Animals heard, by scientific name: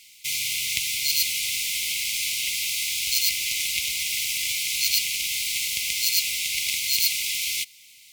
Incertana incerta